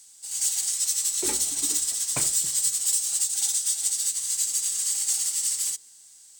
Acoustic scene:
kitchen